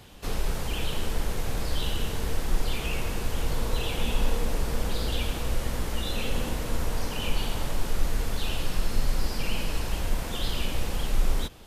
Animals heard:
Pine Warbler, Red-eyed Vireo